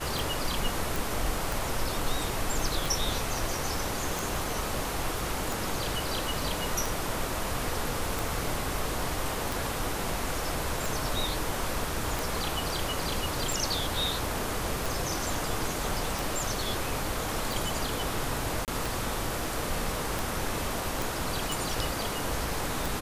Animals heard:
Mountain Chickadee, Wilson's Warbler